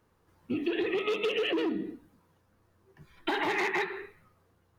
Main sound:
throat clearing